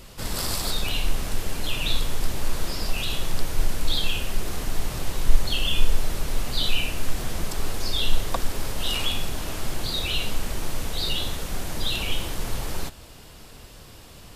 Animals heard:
Red-eyed Vireo